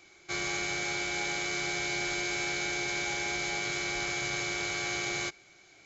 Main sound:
pump